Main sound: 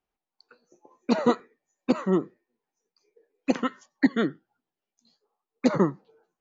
cough